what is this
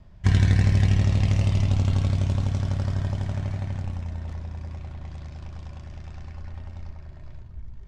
Chevrolet Caprice (motor at different speeds & driving away)
Chevrolet Caprice from a few meters away, then changed levels, went closer. Engine accellerates, then accellerates again and drives away.
Recorded for a teaser of a music video for a simple overlay.
Comment me the links when you use this, I'm excited to know!
I used this sound in those two commissioned clips:
auto, caprice, car, chevrolet, drive, driving, engine, motor, muscle, pipe, revving, roar, straight, v8